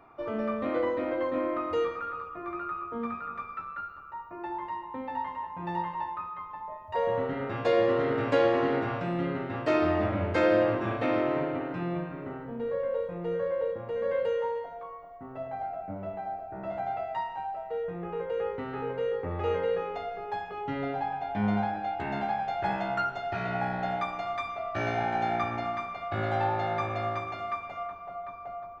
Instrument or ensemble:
solo piano